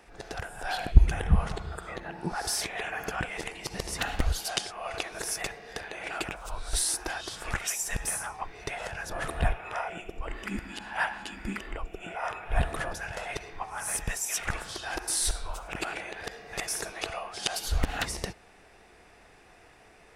Demonic voice 002
Quick reverse reverb on a few layers of Swedish lines i was doing for a roleplay game. Enjoy.
anxious, phantom, Gothic, spooky, dramatic, nightmare, scary, bogey, hell, haunted